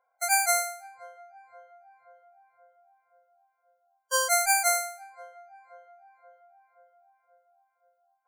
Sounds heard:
ringtone, telephone, alarm